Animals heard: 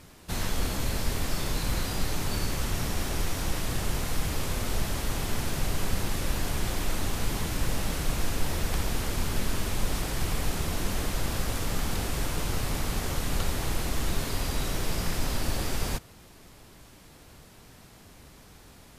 Winter Wren